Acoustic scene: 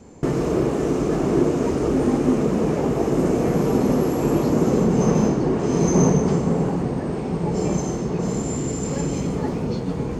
subway